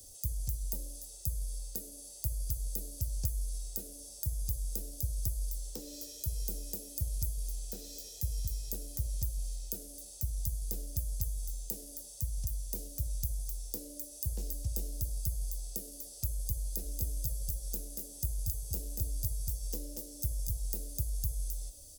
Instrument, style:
drum kit, rock